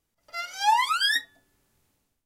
Violin, Glissando, Ascending, A (H4n)
Raw audio of a quick violin string glissando ascending. Recorded simultaneously with the Zoom H1, Zoom H4n Pro and Zoom H6 (XY Capsule) to compare the quality.
An example of how you might credit is by putting this in the description/credits:
The sound was recorded using a "H4n Pro Zoom recorder" on 11th November 2017.
glissandi, violin, ascending, string, H4, rising, glissando